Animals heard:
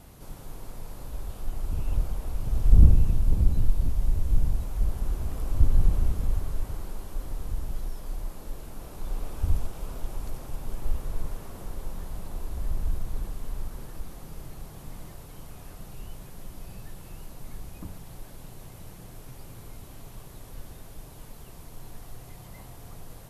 Red-billed Leiothrix